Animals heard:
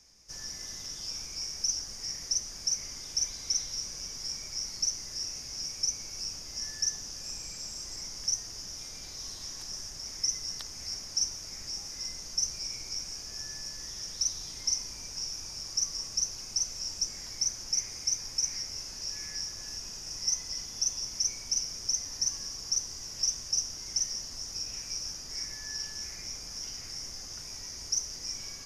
Dusky-capped Greenlet, Gray Antbird, Hauxwell's Thrush, Purple-throated Fruitcrow, Screaming Piha